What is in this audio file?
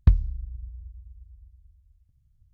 JP Kick 1 full release
Great sounding drums recorded in my home studio.